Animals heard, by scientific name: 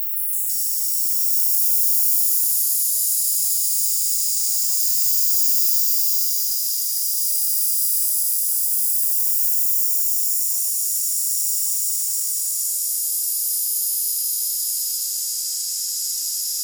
Barbitistes ocskayi